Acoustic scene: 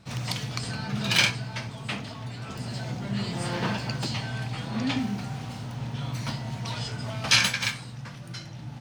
restaurant